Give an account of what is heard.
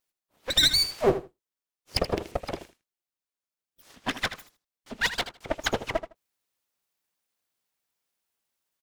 Wiping Window
glass, squeeky, window, windshield, wiping, wiping-window